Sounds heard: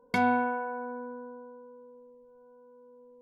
acoustic guitar, guitar, plucked string instrument, musical instrument, music